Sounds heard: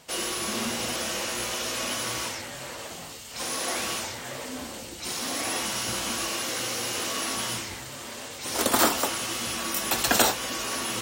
cutlery dishes, running water, vacuum cleaner